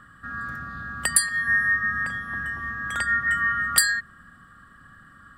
wind chimes
foley, sfx, sounddesign